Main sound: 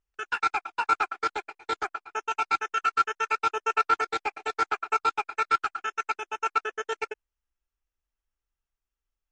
shout